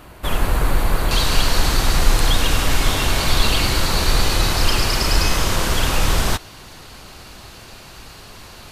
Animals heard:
Black-throated Blue Warbler, Pine Warbler, Red-eyed Vireo